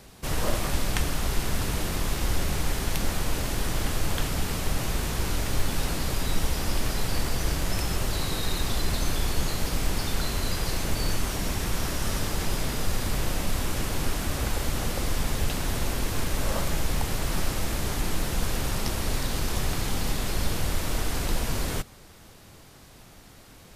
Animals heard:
Winter Wren